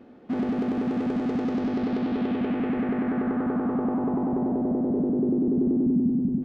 VCO BugCrush Dwasp1
This sweep sound (WASP filter) of single VCO being mutilated by a "bugcrusher" module. Use it to scare children and the very elderly.
modular, sweep, synthesizer